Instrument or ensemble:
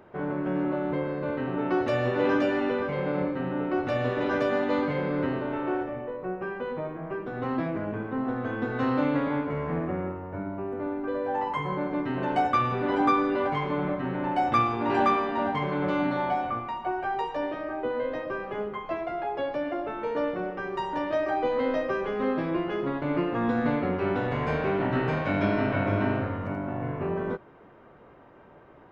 solo piano